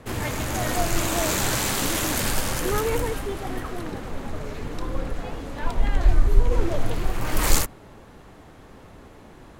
VELODROMO BOGOTA ciclas pasando varias velocidades 2
Proyecto SIAS-UAN, trabajo relacionado a la bicicleta como objeto sonoro en contexto de paisaje. Velódromo de Bogotá. Registros realizados por: Jorge Mario Díaz Matajira y Juan Fernando Parra el 6 de marzo de 2020, con grabadores zoom H6 y micrófonos de condensador
Bicicleta-sonora, bicycle-sounds, paisaje-sonoro, Proyecto-SIAS, soundscape